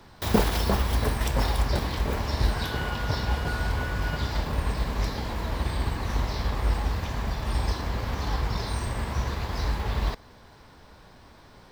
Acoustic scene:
park